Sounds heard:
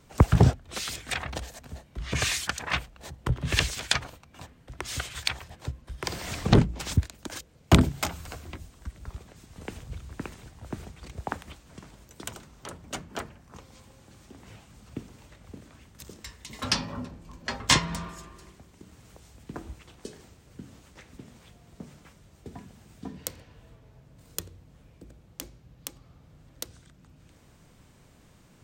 door open close, footsteps